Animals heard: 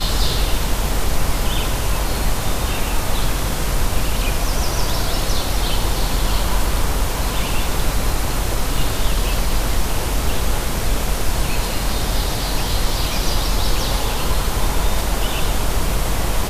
Black-capped Chickadee, Chestnut-sided Warbler, Ovenbird, Red-eyed Vireo